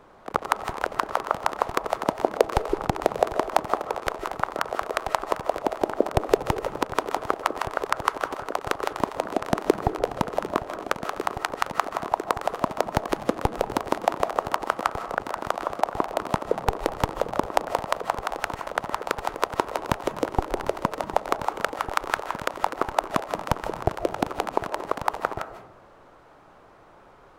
synthetic, cricket-like sounds/atmo made with my reaktor-ensemble "RmCricket"
noise, cricket, atmosphere, synthetic, clicks, glitch